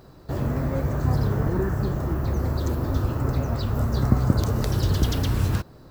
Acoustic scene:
park